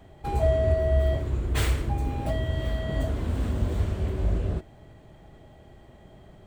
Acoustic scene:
bus